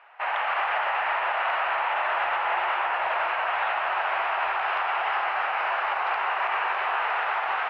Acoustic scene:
residential area